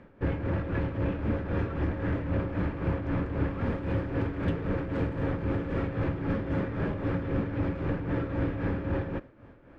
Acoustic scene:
bus